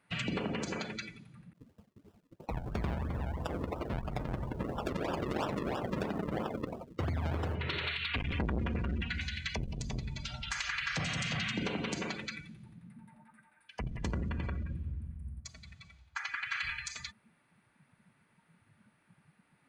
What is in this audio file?
Loop without tail so you can loop it and cut as much as you want.